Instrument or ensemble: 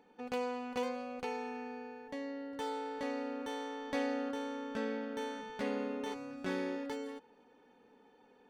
acoustic guitar